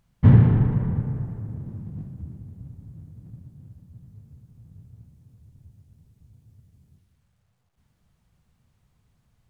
Frequency Impact 08
Synthesized using Adobe Audition